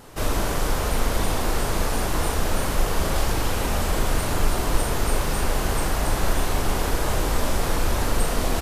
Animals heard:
Eastern Chipmunk